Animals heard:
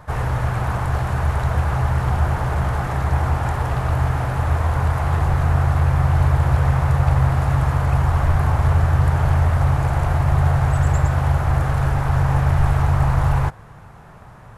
Black-capped Chickadee